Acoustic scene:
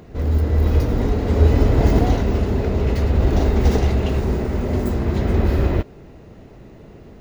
bus